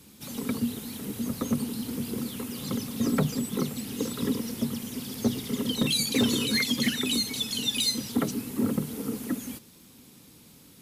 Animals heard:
White-headed Buffalo-Weaver